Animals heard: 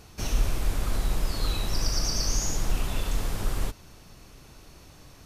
Black-throated Blue Warbler, Black-throated Green Warbler, Red-eyed Vireo